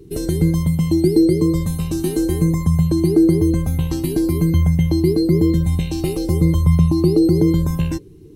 Made on a Waldorf Q rack
120bpm, beep, synthesizer